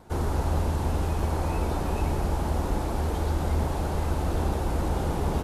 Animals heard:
Canada Goose, Tufted Titmouse